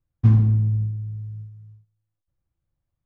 tom classic 2
a dw tom set recorded with a Shure SM57 mic
on WaveLab added 2 harmonic sets 2 time [one harmonic set of two is consisted of one octave up and after 3 ms two octaves up but at a lower volume] are added after 7 ms from the attack maximum peak and again a bit lower after 12 ms from the latter double harmonic.
Very classic tom harmonics for toms. A must have mainstream.
drum, drumkit, tom, tom-tom